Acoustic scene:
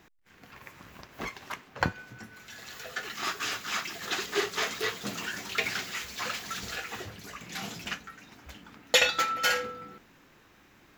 kitchen